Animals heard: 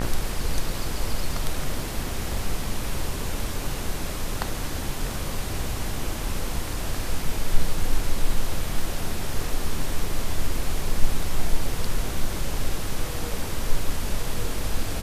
Yellow-rumped Warbler